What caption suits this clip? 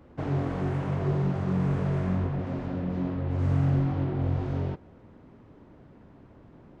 Scary drone
An image resyntesized into a horrific soundscape with Harmor. Good for scary background noise.
Drone, Horror, Scary, Scifi, Soundscape, Space, Spooky